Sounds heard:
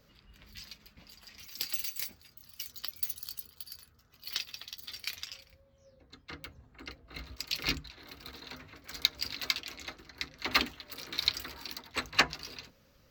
door open close, footsteps, keychain